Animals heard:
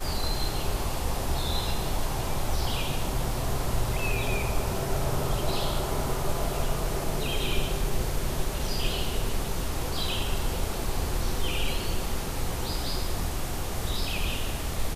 Blue Jay, Broad-winged Hawk, Eastern Wood pewee, Red-eyed Vireo